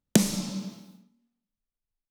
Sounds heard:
snare drum, drum, percussion, musical instrument, music